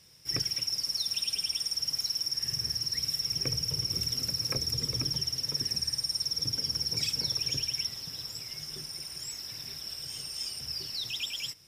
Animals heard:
Rattling Cisticola